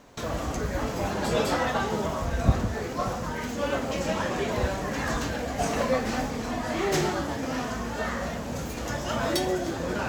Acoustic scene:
restaurant